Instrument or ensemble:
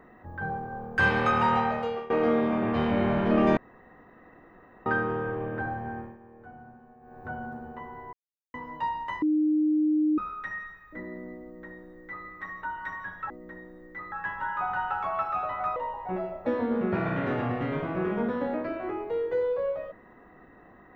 solo piano